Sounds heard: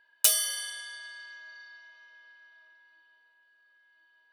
crash cymbal, cymbal, percussion, musical instrument, music